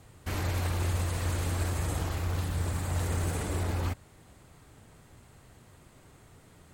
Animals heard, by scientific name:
Haemopsalta rubea